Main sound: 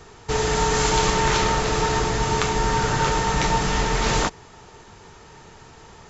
valve